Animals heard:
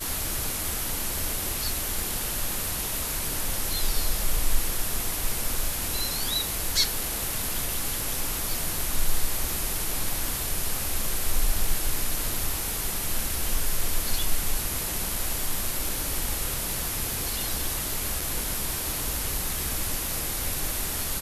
Hawaii Amakihi